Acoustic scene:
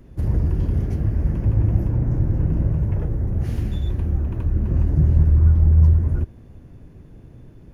bus